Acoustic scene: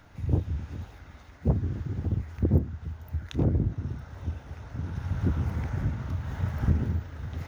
residential area